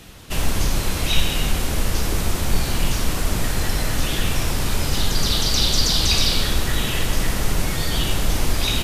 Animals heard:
Black-capped Chickadee, Ovenbird, Red-eyed Vireo